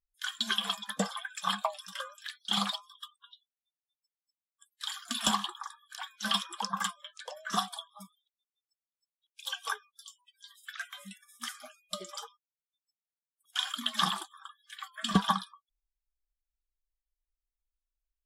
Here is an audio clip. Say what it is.
Water Slosh in Metal Bottle - various
Stainless steel "Swell" water bottle half filled with water and shaken around. Various sounds of the liquid sloshing inside the bottle. Sounds like water inside a metal canteen.
shake, stir, container, splash, slosh, foley, liquid, water, jug, steel, canteen, bottle, metal